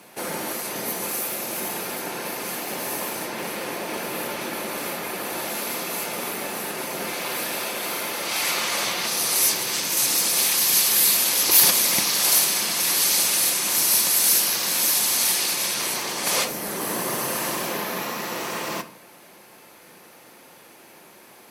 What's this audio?
Full work cycle of a torch being lit and used to cut through a steel sheet.